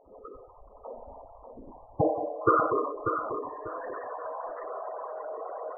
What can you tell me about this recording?
Cooking in the Kitchen.